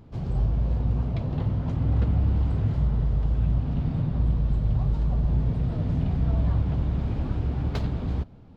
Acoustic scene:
bus